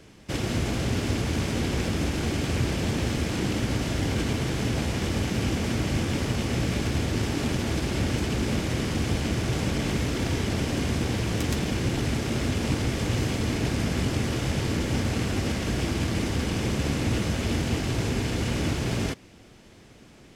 auto int heat blast max
auto car int a/c heat blast max
ac, c, auto, car, heat, a, blast, max, int